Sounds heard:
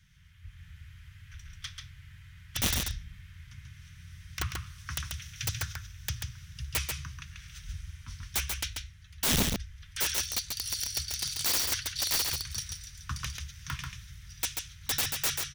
door open close, footsteps, keychain, light switch